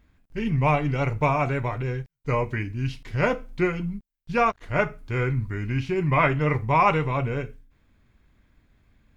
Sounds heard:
singing, human voice